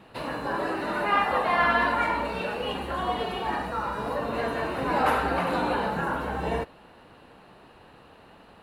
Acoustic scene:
cafe